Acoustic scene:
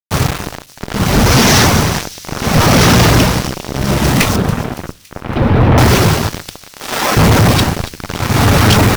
residential area